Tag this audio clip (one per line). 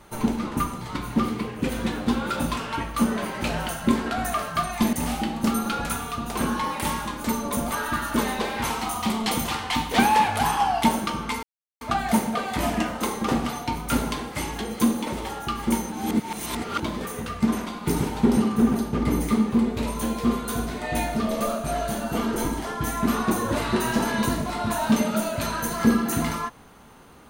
percussion
indonesia
singing
birthday
sundanese